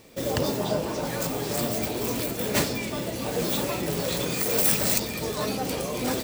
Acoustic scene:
crowded indoor